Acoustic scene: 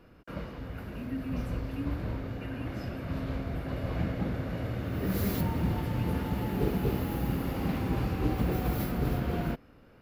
subway station